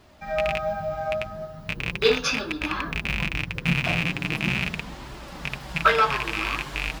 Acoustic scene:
elevator